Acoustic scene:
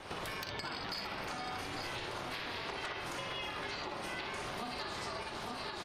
restaurant